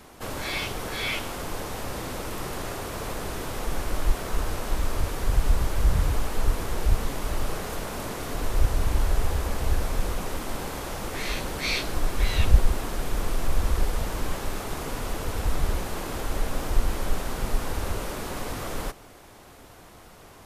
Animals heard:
Steller's Jay